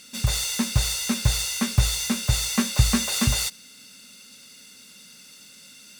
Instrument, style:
drum kit, rock